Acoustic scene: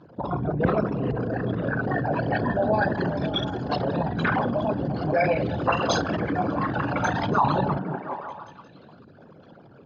crowded indoor